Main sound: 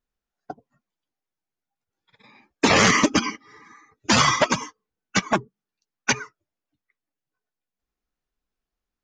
cough